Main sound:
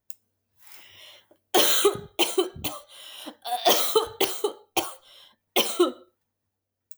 cough